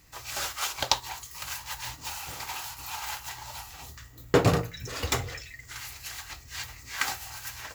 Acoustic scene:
kitchen